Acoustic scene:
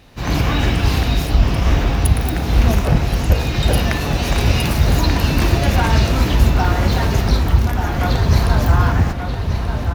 park